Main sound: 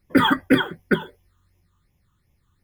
cough